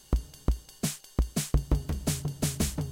More drum loops made freeware drum machine with temp indicated in tags and file name if known. Some are edited to loop perfectly.
loop, bpm, 85, drum